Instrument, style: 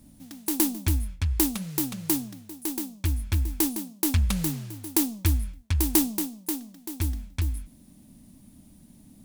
drum kit, afrocuban